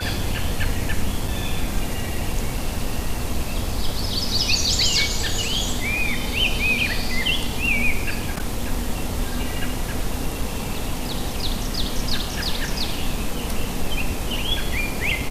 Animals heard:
American Robin, Black-and-white Warbler, Black-throated Blue Warbler, Blue Jay, Chestnut-sided Warbler, Ovenbird, Rose-breasted Grosbeak, Wood Thrush